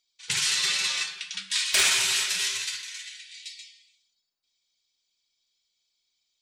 iron wicket2
another sound similar to a metal wicket
metal, wicket